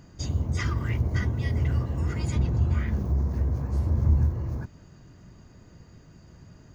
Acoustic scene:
car